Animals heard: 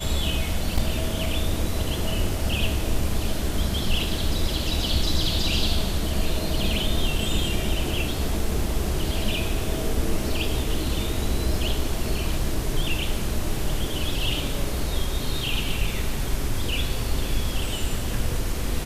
Eastern Wood pewee, Ovenbird, Red-eyed Vireo, Veery